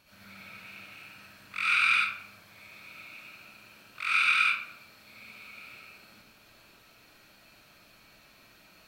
Trill trill croak
Common American toad calling out during the night near a pond in gallant,Alabama.